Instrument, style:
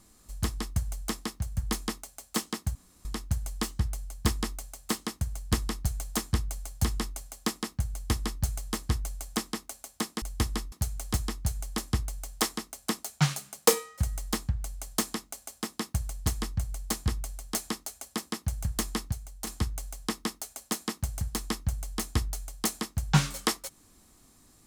drum kit, afrobeat